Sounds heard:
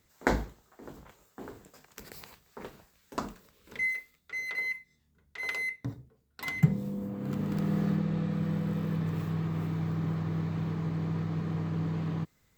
footsteps, microwave